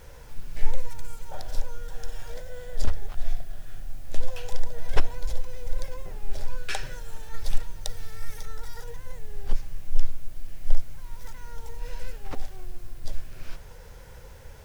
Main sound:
mosquito